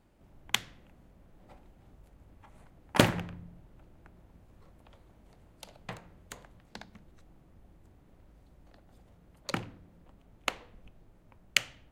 Recorded using a Zoom H6. Sound made using a briefcase filled with papers. The case is opened, closed and locked.
Briefcase, Business, Busy, Case, Closing, Leather, Lock, Movement, Opening, OWI, Squeak, Unlock